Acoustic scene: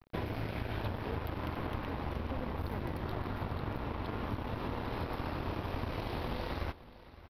street